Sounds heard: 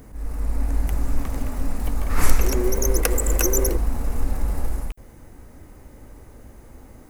printer, mechanisms